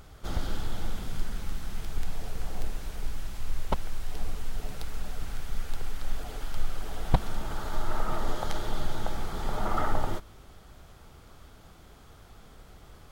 GGB suspender SE20SW
Contact mic recording of the Golden Gate Bridge in San Francisco, CA, USA at southeast suspender cluster #20. Recorded December 18, 2008 using a Sony PCM-D50 recorder with hand-held Fishman V100 piezo pickup and violin bridge.